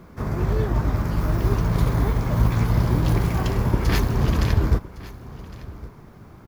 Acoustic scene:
residential area